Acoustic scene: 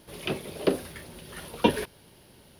kitchen